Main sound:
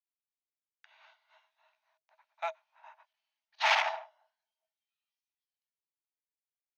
sneeze